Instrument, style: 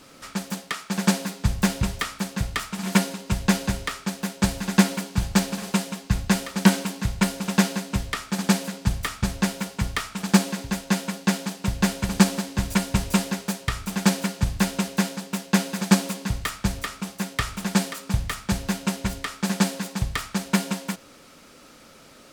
drum kit, latin